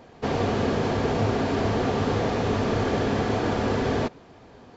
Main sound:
fan